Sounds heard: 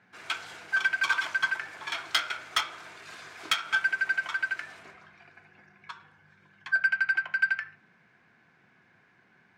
cutlery dishes, phone ringing, running water